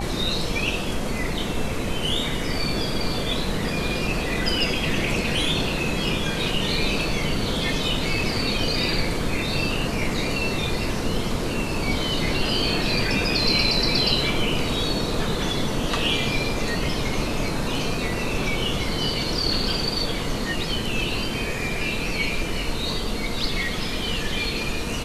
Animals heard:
Apapane, Hawaii Creeper, Iiwi, Red-billed Leiothrix